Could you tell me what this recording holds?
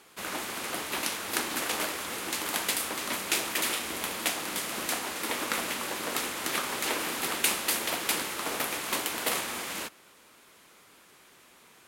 Kolkata, India, medium rain falling on Fiber Roof at midnight.
Recorded with Zoom H4N.